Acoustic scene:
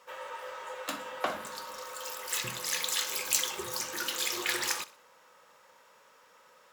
restroom